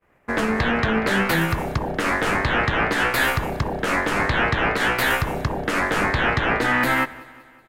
Happy Loop #2
A happy loop made in FL Studio.
2021.
drums, funny, playground, synth